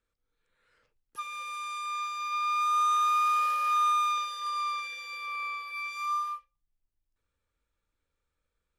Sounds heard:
wind instrument and woodwind instrument, musical instrument, music